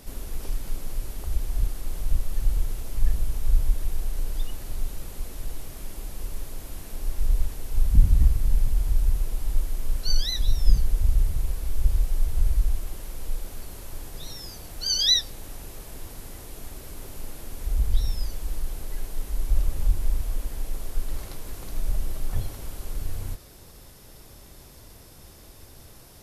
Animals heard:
Hawaii Amakihi